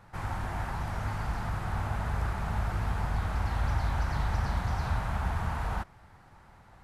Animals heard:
Ovenbird